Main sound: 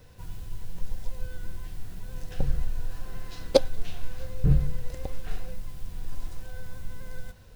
mosquito